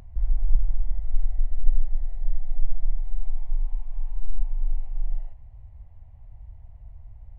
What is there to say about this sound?
A good bottom / underlay for a starting / landing UFO
Sci-Fi, Space